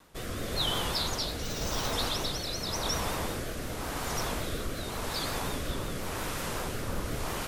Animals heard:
Dusky Flycatcher, Fox Sparrow, MacGillivray's Warbler, Mountain Chickadee